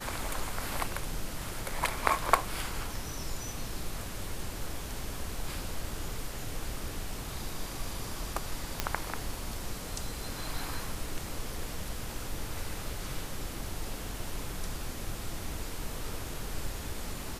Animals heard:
Brown Creeper, Yellow-rumped Warbler